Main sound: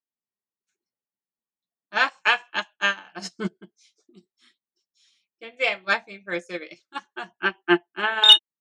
laughter